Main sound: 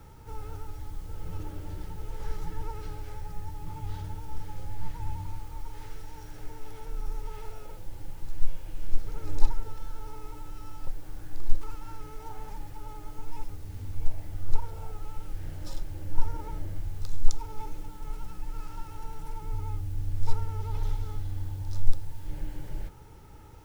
mosquito